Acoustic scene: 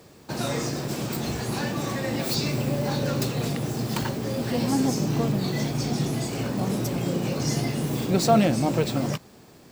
crowded indoor